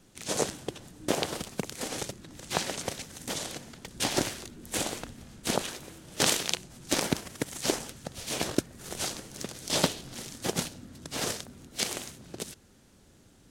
Walk in snow
Walking in crispy snow. Various versions.